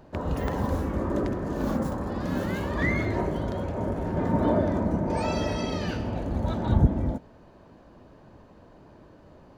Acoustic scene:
residential area